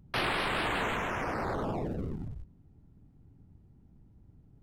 SFX Explosion 21
retro video-game 8-bit explosion
8-bit, explosion, retro, video-game